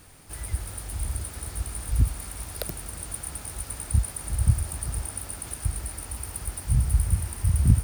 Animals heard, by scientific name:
Decticus albifrons